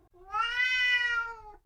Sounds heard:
meow, cat, domestic animals and pets, animal